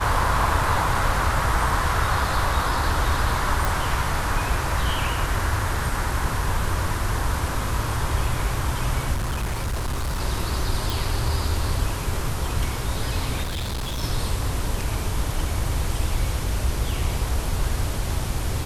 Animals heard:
unidentified bird